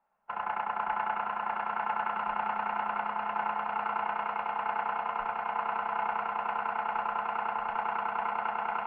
A mono recording of an analogue timed switch running. Loopable. Contact mic > Sony PCM-10